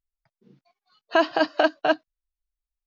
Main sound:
laughter